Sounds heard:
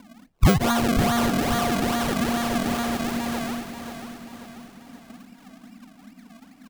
wind instrument and woodwind instrument, musical instrument, music